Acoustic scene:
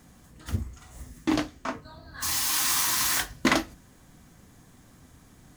kitchen